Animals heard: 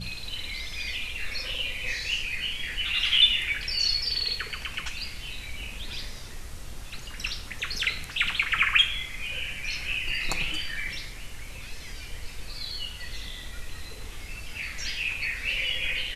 Apapane, Hawaii Amakihi, Hawaii Creeper, Omao, Red-billed Leiothrix